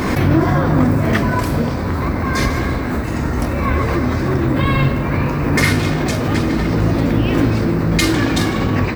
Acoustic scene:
park